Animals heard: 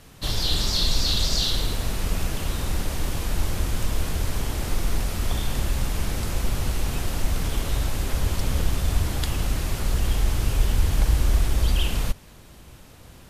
Ovenbird, Red-eyed Vireo